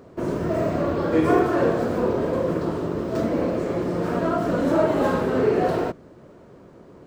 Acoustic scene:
subway station